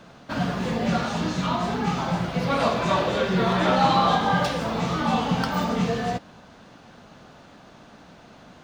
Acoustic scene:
cafe